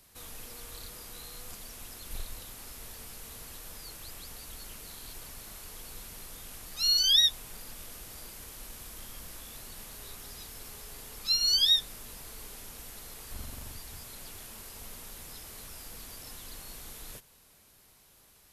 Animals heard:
Eurasian Skylark, Hawaii Amakihi